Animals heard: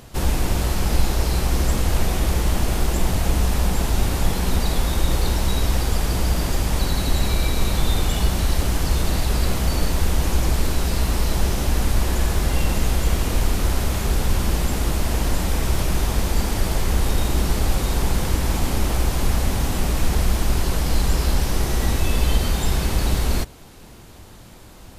Black-throated Blue Warbler, Hermit Thrush, Winter Wren